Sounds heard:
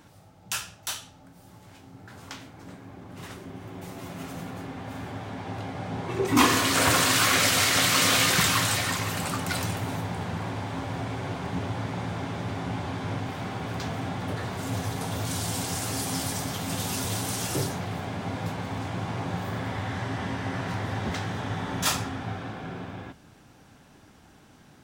footsteps, light switch, running water, toilet flushing